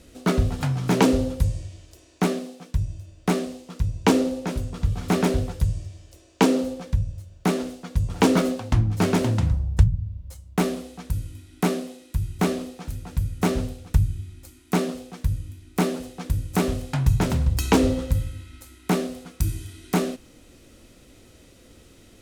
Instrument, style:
drum kit, funk